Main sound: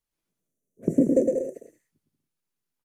laughter